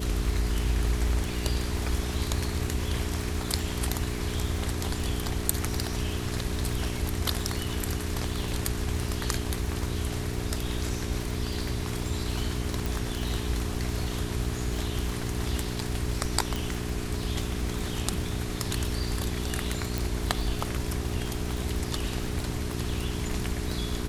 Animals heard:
Eastern Wood-Pewee, Red-eyed Vireo